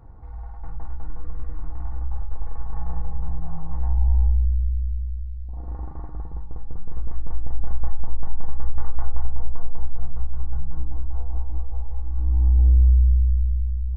Rugoso LA 2
bohemia glass glasses wine flute violin jangle tinkle clank cling clang clink chink ring
ring, cling, clang, violin, bohemia, clink, clank, jangle, tinkle, wine, glasses, flute, glass, chink